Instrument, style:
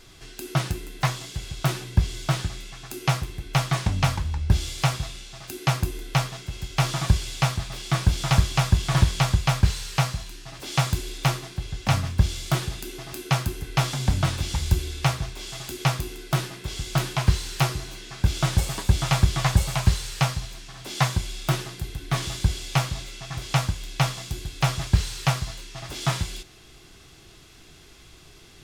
drum kit, afrobeat